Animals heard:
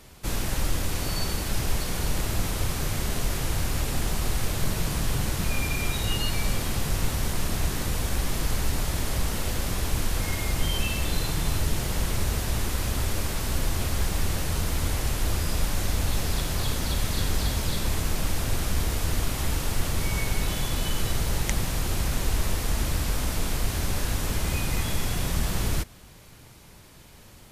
Hermit Thrush, Ovenbird